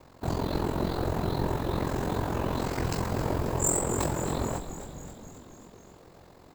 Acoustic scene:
park